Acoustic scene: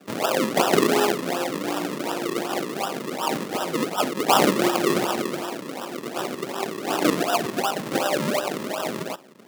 cafe